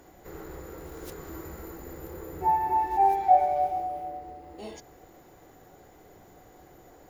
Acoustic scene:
elevator